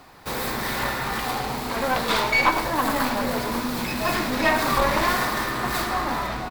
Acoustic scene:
crowded indoor